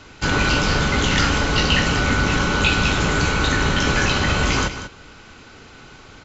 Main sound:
pump